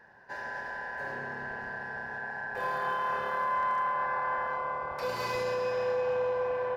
sound sculpture noise troy ohio004
Michael Bashaw of Puzzle of Light. Wind was resonating the strings and you can hear sirens and traffic noise throught the frame.
lowstrings, sculpture